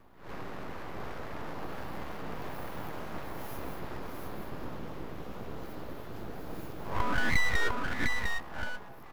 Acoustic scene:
residential area